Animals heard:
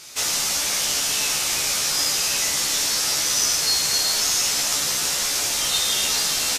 American Robin, Black-throated Green Warbler, Hermit Thrush